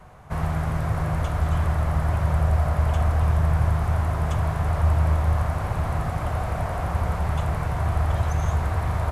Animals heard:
Common Grackle